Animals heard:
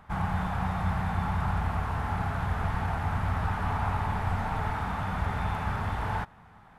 Blue Jay